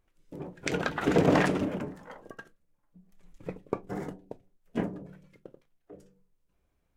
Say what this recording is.
Fuelwood Tipped
A stereo field-recording of dry Spruce logs being tipped from a wheelbarrow on to a concrete floor. Rode NT4 > FEL battery pre-amp > Zoom H2 line in.
field-recording, firewood, fuelwood, logs, spruce, stereo, tipped, xy